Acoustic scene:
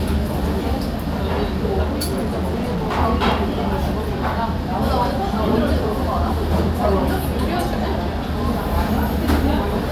restaurant